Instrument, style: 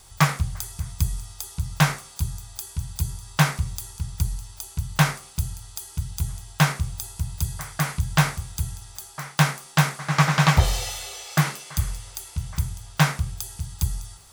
drum kit, hiphop